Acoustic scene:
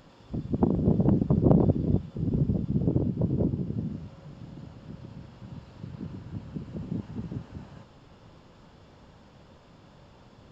street